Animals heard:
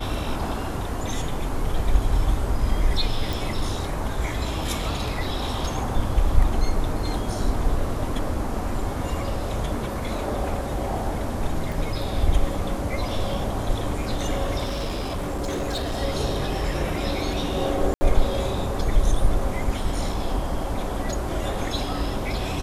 Common Grackle, Red-winged Blackbird